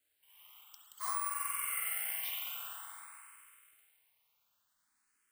Yawn exclaiming (in Spanish): "ay, señor..."
I was going to record something, but that happened. I was going to not upload this one, because I perceive myself more dumb than yawning... But it may be useful for someone 🤷‍♂️ Comment if that's your case
bored, sleep, sleepy, tired, yawn